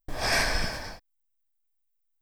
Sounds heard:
breathing, respiratory sounds